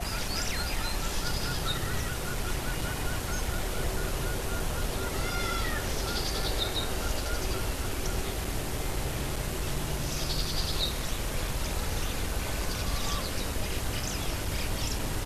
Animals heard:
Red-backed Scrub-Robin